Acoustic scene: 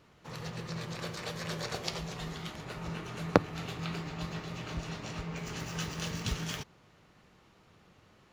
restroom